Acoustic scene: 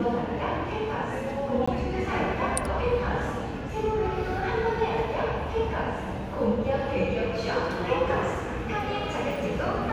subway station